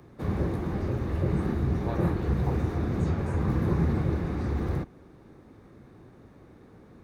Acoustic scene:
subway